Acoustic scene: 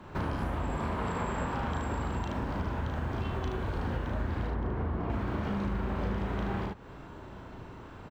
residential area